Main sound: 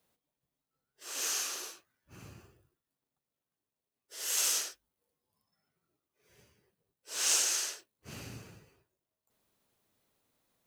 sigh